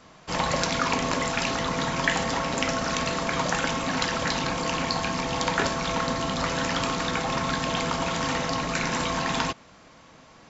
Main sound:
pump